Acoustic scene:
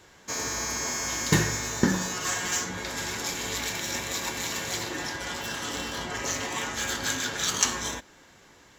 restroom